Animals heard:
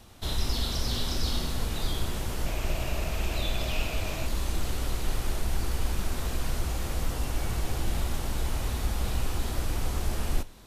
Blue-headed Vireo, Ovenbird, Wood Thrush